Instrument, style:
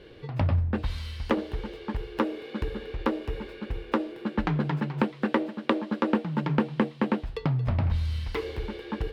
drum kit, rock